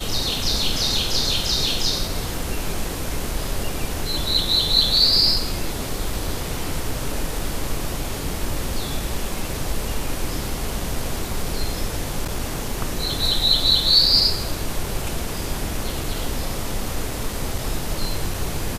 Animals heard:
Black-throated Blue Warbler, Ovenbird